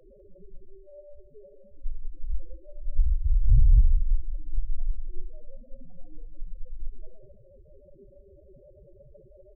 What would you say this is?
Lisbon's street 1
was walking down the Lisbon's street with recorded Zoom.
ambient, city, street